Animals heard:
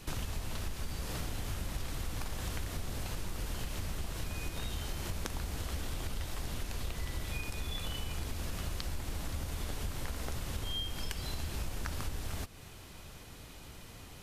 Hermit Thrush, Ovenbird